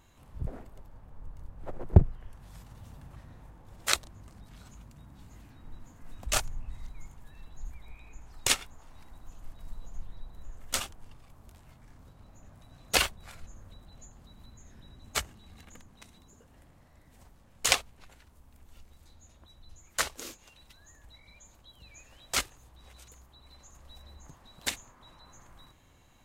Digging a grave!
digging, earth, field-recording, gardening, grave, sun